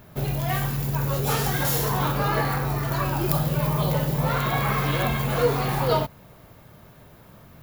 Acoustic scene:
restaurant